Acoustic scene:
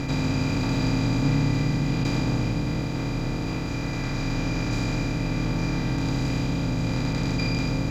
elevator